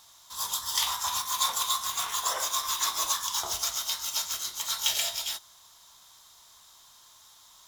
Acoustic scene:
restroom